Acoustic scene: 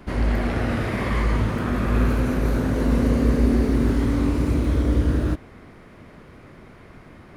street